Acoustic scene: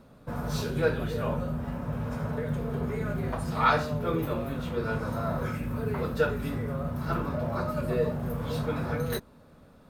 restaurant